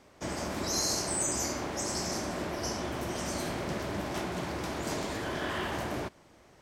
squirrel monkeys02
Squirrel monkeys calling and moving around in their indoor exhibit. Spider monkey screaming in the background. Recorded with a Zoom H2.
field-recording, monkey, primate, rainforest, squeak, squirrel-monkey, zoo